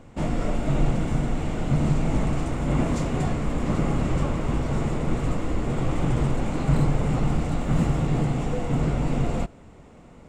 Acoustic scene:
subway